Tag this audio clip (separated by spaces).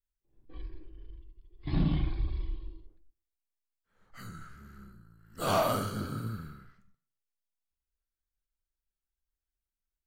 growl beasts roar beast creature snarl growls scary zombie horror monster